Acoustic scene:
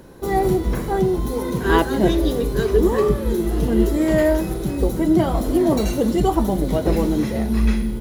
restaurant